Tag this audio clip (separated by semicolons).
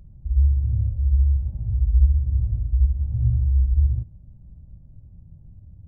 rumbles; Vibrating; Muffled